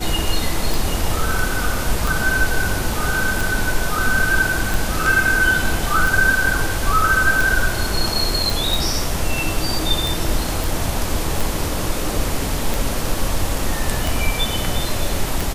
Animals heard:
Black-throated Green Warbler, Common Loon, Hermit Thrush